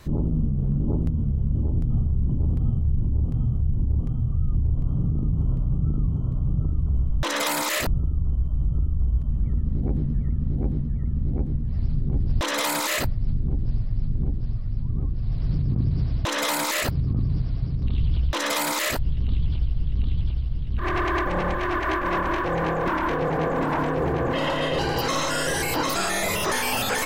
This sound need no explanation. If you play this one minute clip with full volume in darkness and being aone, your hair will rise.
creepy, fear, terror, horror